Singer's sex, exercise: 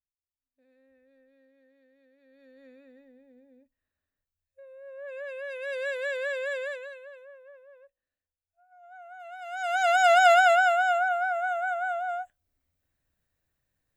female, long tones